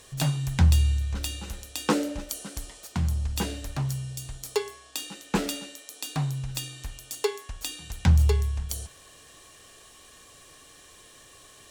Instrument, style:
drum kit, latin